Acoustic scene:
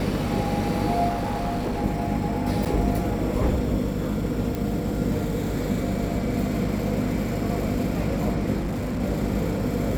subway